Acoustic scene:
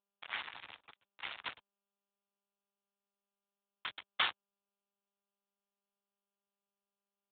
kitchen